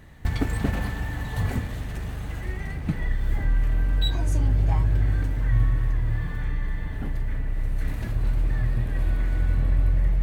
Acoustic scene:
bus